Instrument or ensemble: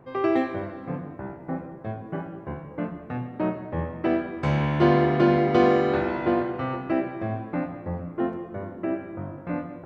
solo piano